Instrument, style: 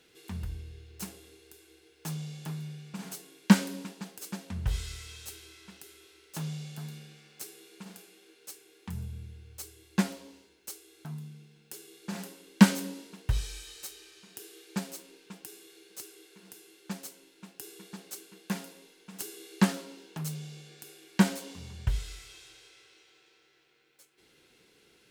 drum kit, jazz